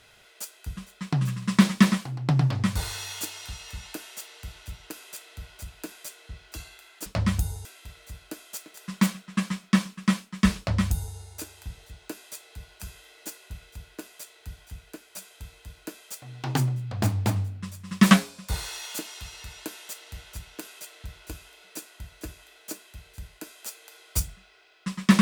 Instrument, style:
drum kit, latin